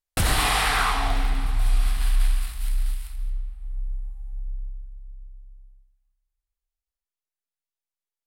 Spell explosion 2
Heavily relying on granular synthesis and convolution
impact, wizard, explosion